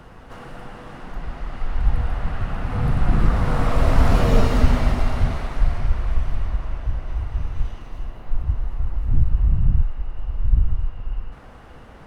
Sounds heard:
traffic noise and roadway noise, bus, motor vehicle (road), vehicle